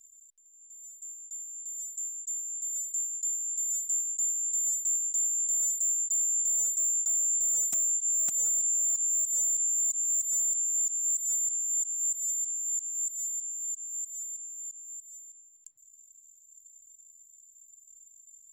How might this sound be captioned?
Extreme frequency for testing your ears and tweeters
ear, high, test, tones